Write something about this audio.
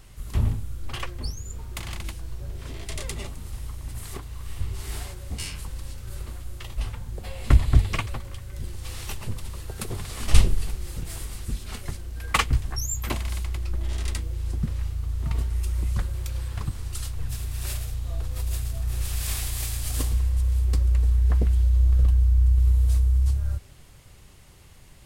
night station passenger wagon 1
The train was stopped on the station. Conductor creak and slam doors. The station announcements about trains. Low frequency rumble of track.
Recorded 30-03-2013.
XY-stereo.
Tascam DR-40, deadcat